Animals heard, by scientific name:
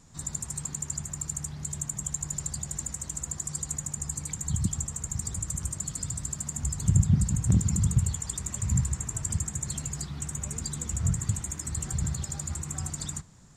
Tettigettalna argentata